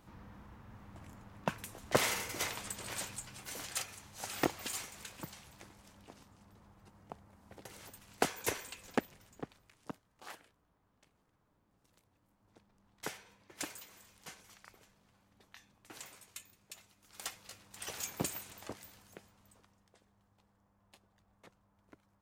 Jumping over metal fence
Jumping over a metal fence with footstep sounds